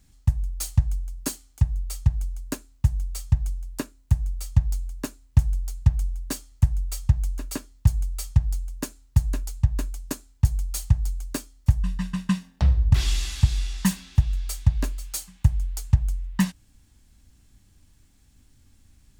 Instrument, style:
drum kit, latin